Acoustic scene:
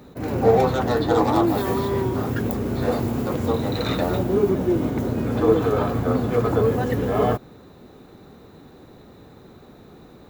subway